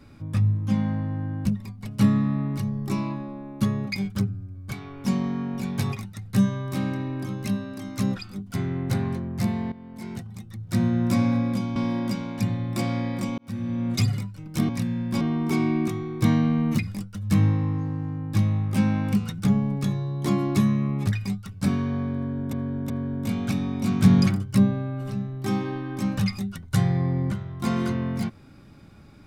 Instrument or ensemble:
acoustic guitar